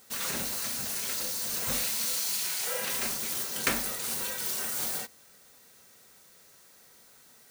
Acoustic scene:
kitchen